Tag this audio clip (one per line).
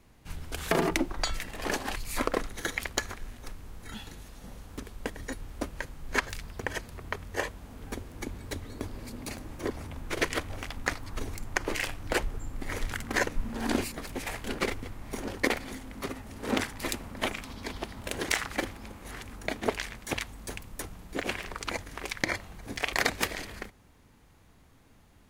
gardening
digging